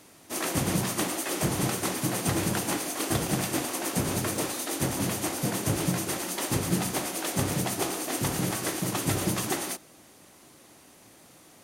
120526-000 samba bateria rehearsal mangueira style
Samba batucada rehearsal at the Berlin Carnival of Cultures June 2012 (Karneval der Kulturen). The band is playing the rhythm style of the Samba school of Mangueira from Rio de Janeiro, Brazil. Zoom H4n